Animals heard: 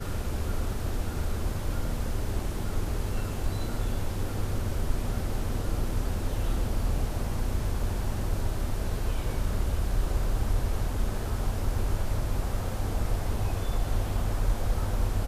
American Crow, Hermit Thrush